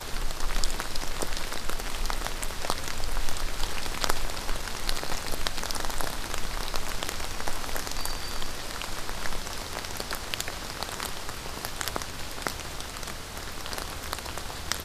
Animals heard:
Black-throated Green Warbler